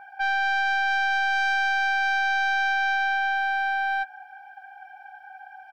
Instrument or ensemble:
oboe